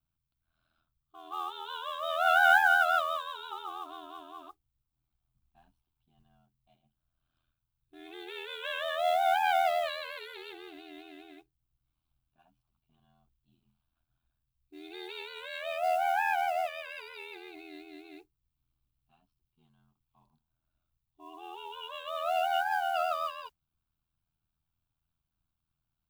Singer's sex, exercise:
female, scales